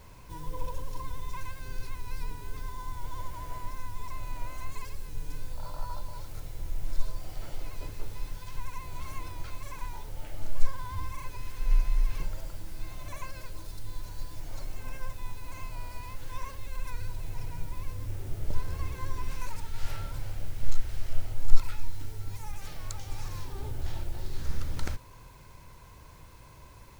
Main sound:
mosquito